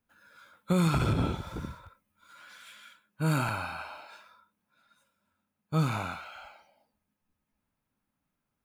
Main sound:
sigh